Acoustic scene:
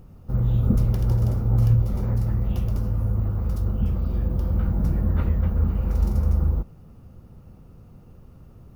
bus